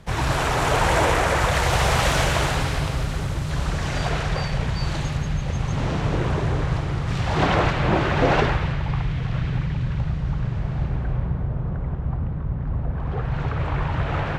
Fishing Pier 01
24_48-Stereo-Recording at a local fishing pier. Unfortunately there were some boats on the water and cars on the road; so you can hear both.
ambiance, ambience, atmosphere, beach, bird, dock, field-recording, fish, nature, ocean, pier, water, waves